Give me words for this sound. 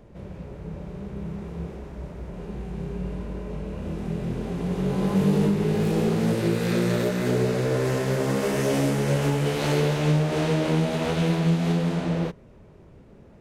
Seagulls, birds and cars passing ambience out side St Georges Theatre Great Yarmouth UK